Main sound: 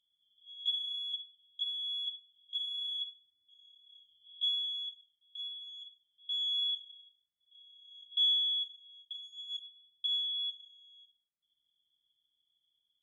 fire alarm